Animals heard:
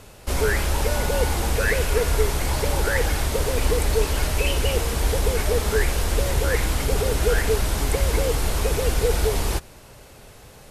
Red-eyed Dove, Slate-colored Boubou